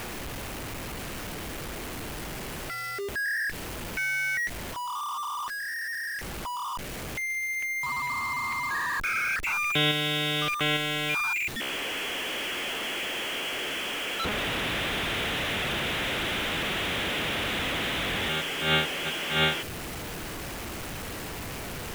Recorded direct from my laptop when I used to use a dial-up connection. This sound represented many, many lost hours.
computer, modem, electronic, telephony, vintage, bleeps